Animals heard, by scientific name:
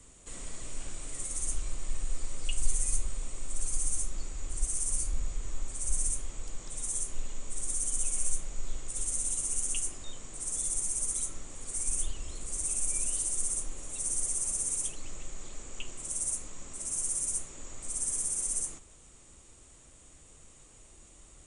Sphaenorhynchus surdus